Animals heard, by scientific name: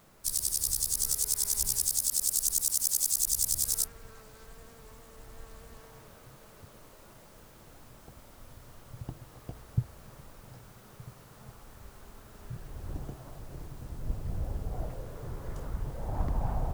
Chorthippus binotatus